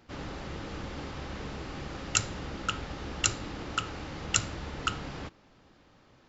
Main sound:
valve